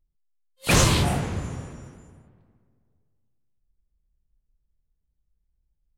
FUN-EXPLOSION01
A fun hit I used for several "instant" explosions in 2D animation.
bam, bang, boo, boom, cracker, explode, explosion, explosive, glitter, gun, july, kaboom, pop, pow, shot, tnt, xplode